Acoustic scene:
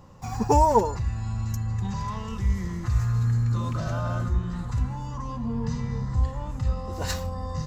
car